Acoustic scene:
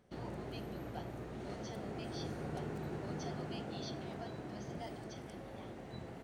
street